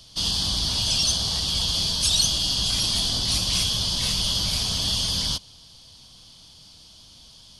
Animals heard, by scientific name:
Psaltoda plaga